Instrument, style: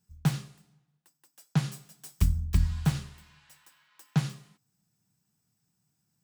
drum kit, hiphop